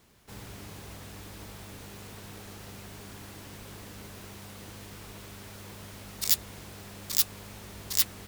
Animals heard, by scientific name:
Tessellana lagrecai